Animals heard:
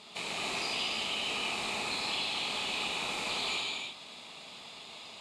Blackburnian Warbler, Red-eyed Vireo